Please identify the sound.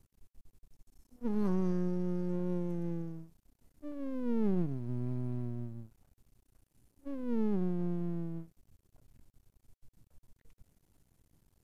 This is a sound of a person trying to replicate a whale. This was recorded in a room with concrete walls. This was recorded in a tascam dr-40. This was edited on Reaper media.